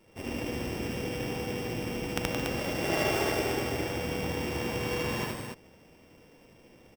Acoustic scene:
elevator